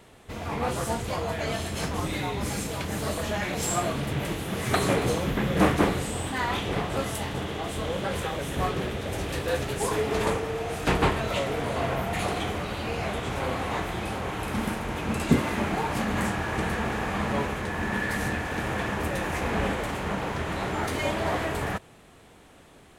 170721 StockholmMetro Aspudden INrideEX F
Inside an underground railway train arriving at the stop Aspudden in Stockholm/Sweden. The recorder is situated in the middle of the car, voices, train noises and the computer-voice announcer can be heard. The train is a fairly new model. At the end of the recording, the doors open and the recorder alights onto the platform.
Recorded with a Zoom H2N. These are the FRONT channels of a 4ch surround recording. Mics set to 90° dispersion.
urban, tunelbahnen, interior, riding, Europe, ambience, underground, surround, traffic, people, Sweden, Stockholm, field-recording, metro